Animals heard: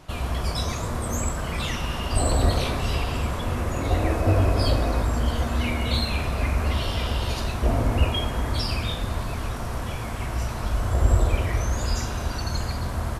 Gray Catbird, Red-winged Blackbird